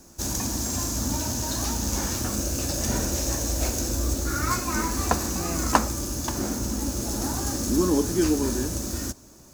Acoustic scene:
restaurant